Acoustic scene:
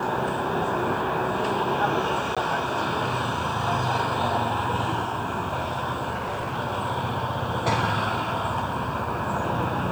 residential area